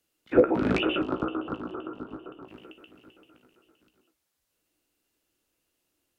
raspy vocal texture that fades out as a slow square lfo modulates the filter width. elektron sfx60's VO VO-6 machine. this sound is soloed from 060102yohaYohLoop128steps117bpmMulch